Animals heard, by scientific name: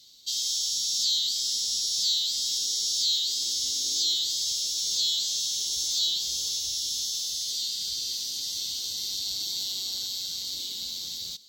Neotibicen pruinosus